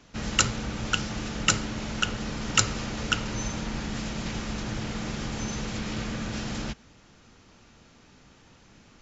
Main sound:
valve